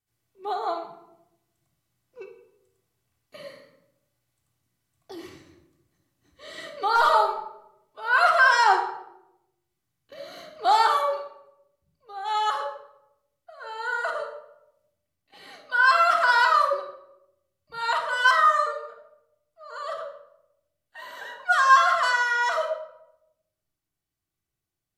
Female horror cries: crying mom
acting, cry, crying, emotional, female, game, horror, hurt, mom, sad, scared, scary, scream, screaming, shout, tears, upset, voice, whisper, worried